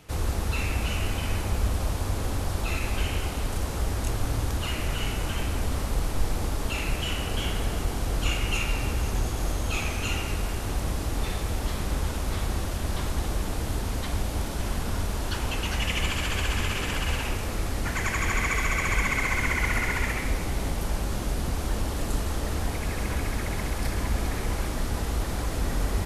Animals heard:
Red-bellied Woodpecker